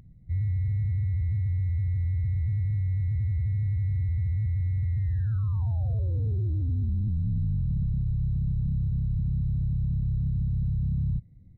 Background hum of a spaceship interior / engine room / control room / hi-tech / science fiction. Generated by sweeping frequencies on an old function generator while injecting some pink noise.